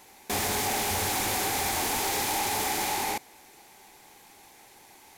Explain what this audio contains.
Distorted Screech
Just Some Crappy Jumpscare
Made With Audacity
fear, horror, terror